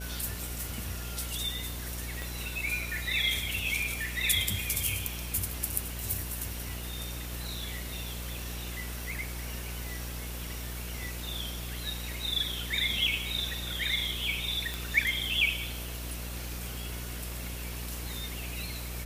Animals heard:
White-browed Robin-Chat